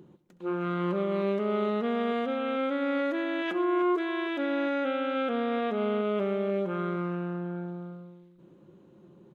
Part of the Good-sounds dataset of monophonic instrumental sounds.
instrument::sax_alto
note::F
good-sounds-id::6841
mode::natural minor